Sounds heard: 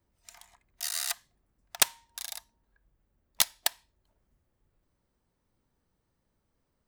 camera, mechanisms